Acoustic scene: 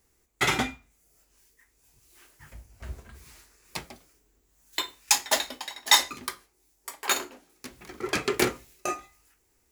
kitchen